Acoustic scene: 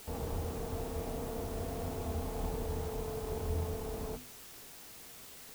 bus